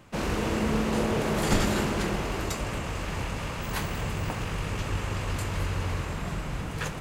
The general ambiance of Lexington Avenue in Manhattan, NYC. Sound of cars, workers, and people walking by.